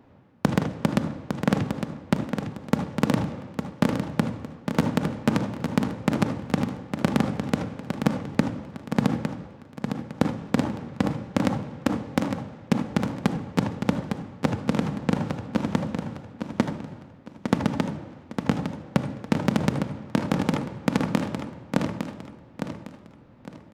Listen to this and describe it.
Fireworks by a fiesta in la Instinción, Almería
boom, explosion, fiesta, fire-crackers, firecrackers, fire-works, fireworks, rocket, rockets, village